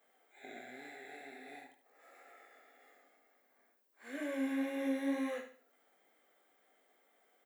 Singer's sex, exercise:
male, long tones